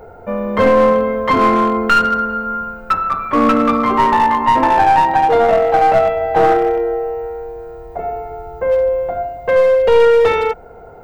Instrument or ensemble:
solo piano